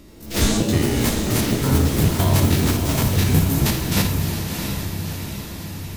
92bpm QLD-SKQQL Scratchin Like The Koala - 021
record-scratch, turntablism